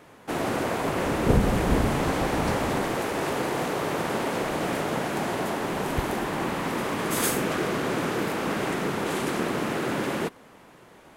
stephanie - the storm 02 - feb 14 - South Portugal
wind, storm, ambient, field, recording